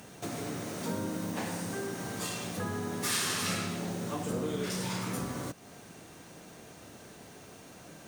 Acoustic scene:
cafe